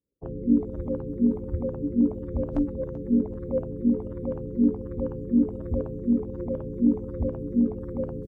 A deep, windy loop that sounds like nothing in particular, but makes you feel uneasy. Could be used to establish a feeling of anxiety or fear.
creepy, air, artificial, phantom, deep, suspense, weird, thrill, spooky, drone, ambience, atmosphere, wind, scary, ambient, dark, haunted, anxious, horror, eerie